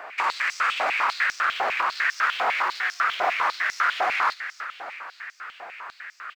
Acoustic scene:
street